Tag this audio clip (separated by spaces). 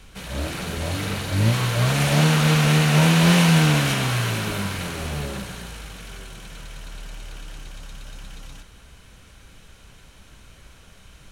car engine gas